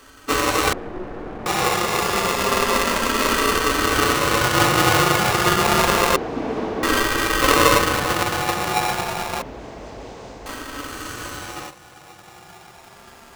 Llegada y partida de tren subterráneo
Underground train arrival and departure from station.
train, arrival, underground, departure, station